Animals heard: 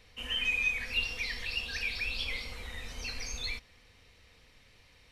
Hawaii Amakihi, Iiwi, Red-billed Leiothrix